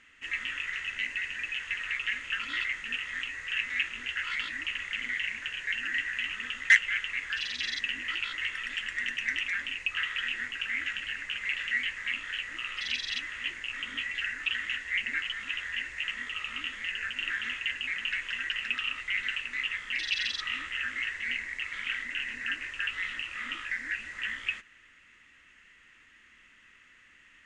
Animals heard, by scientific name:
Boana bischoffi, Leptodactylus latrans, Scinax perereca, Sphaenorhynchus surdus